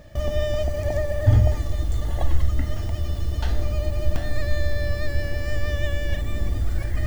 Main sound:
mosquito